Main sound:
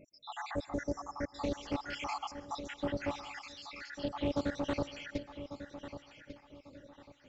fan